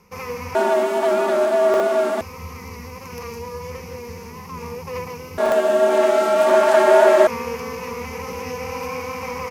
buzz of solitary bees foraging on a blooming Echium plant. Recorded near Puebla de Sanabria (Zamora, NW Spain) with two Primo EM172 capsules, FEL Microphone Amplifier BMA2, PCM-M10 recorder
bees, blossom, buzzing, flowering, Spain